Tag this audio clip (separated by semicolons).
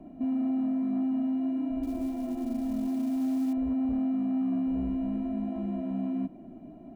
Halloween; synthesizer; experimental; atmosphere; drone; radiophonic; haunted; sci-fi; space; 60s; 50s; sinister; 70s; spooky; weird; confusion; terrifying; groovebox; fx; terror; science-fiction; horror; creepy; dark